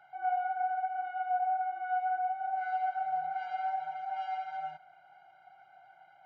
flute bell
A strange spacy sci-fi sort of sound in which a flute like sound and a bell are morphed together - part of my Strange and Sci-fi 2 pack which aims to provide sounds for use as backgrounds to music, film, animation, or even games